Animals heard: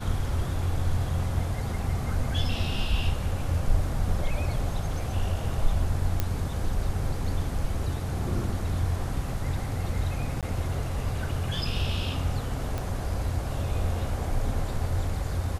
Red-winged Blackbird, White-breasted Nuthatch, unidentified bird